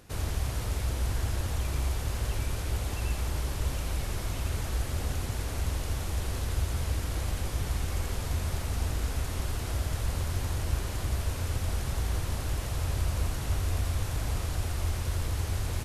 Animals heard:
American Robin